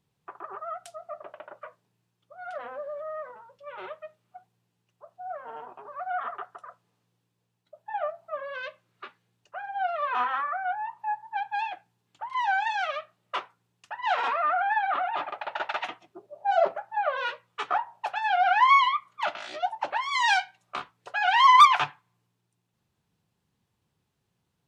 Dolphin Song 1
I accientally discovered this sound when I was erasing a whiteboard with my finger. I immediately hooked up my SM-57 and ran my finger over the whiteboard at various speeds for a couple minutes to get the sound we have here. I didn't add any reverb or other effects to the sound so people could do there own thing with it, so it's a little dry right now. But it'll dress up nicely I think.
ambient, dolphin, environment, r2-d2, r2d2, space, squeak, squeal, synth, texture, whale